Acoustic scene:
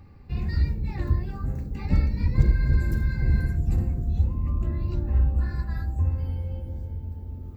car